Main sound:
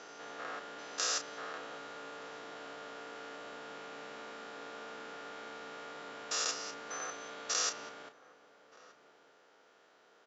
valve